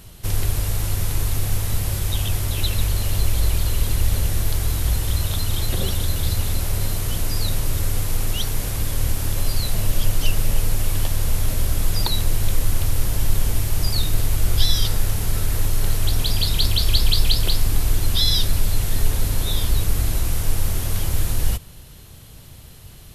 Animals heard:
Eurasian Skylark, Hawaii Amakihi, Warbling White-eye